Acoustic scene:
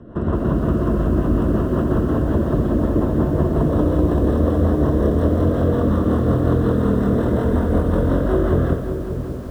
residential area